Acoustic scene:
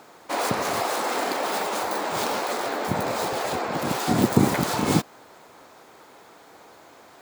residential area